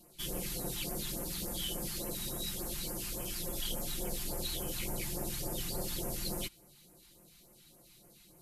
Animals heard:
Eurasian Skylark